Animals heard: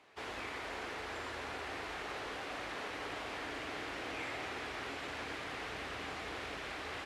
Veery